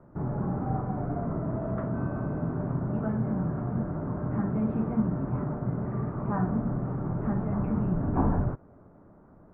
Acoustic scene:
bus